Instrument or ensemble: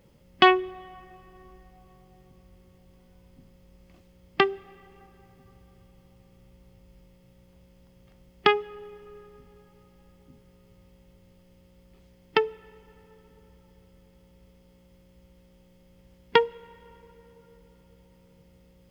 electric guitar